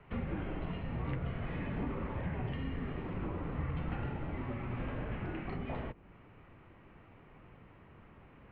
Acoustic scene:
restaurant